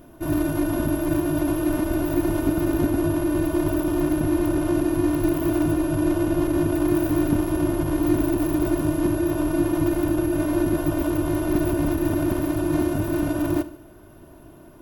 rising-tension-glitchy
Glitchy tension atmosphere.
scary, glitch, tension, unsettling, suspense, drama